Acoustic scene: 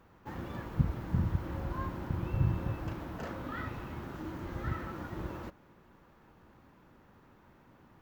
residential area